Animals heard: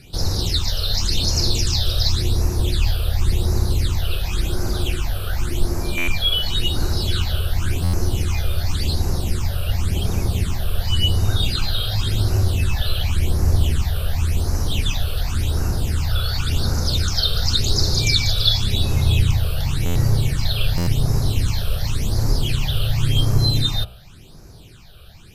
American Crow, Eastern Wood pewee, Hermit Thrush, Ovenbird, Red-eyed Vireo, Wood Thrush